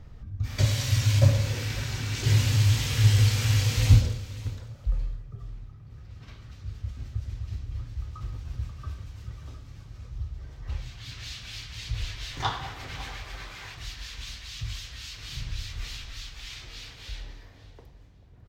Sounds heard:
running water